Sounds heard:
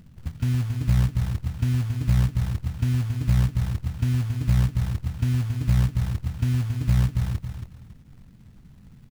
bass guitar, guitar, plucked string instrument, musical instrument, music